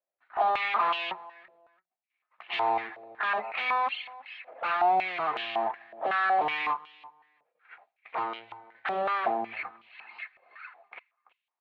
RH PunkyGuitarLoop(BPM85)
Original punky guitar loop
punk, chords, Guitar, grunge, solo, modern, loop